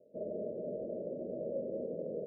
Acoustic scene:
subway station